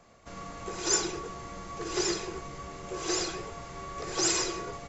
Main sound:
slide rail